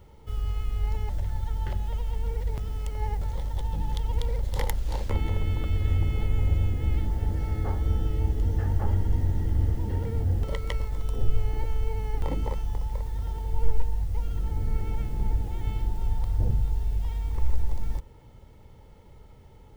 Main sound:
mosquito